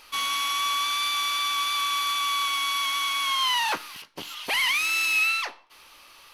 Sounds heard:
drill, power tool, tools